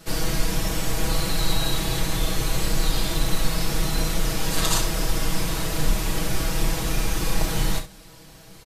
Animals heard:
Winter Wren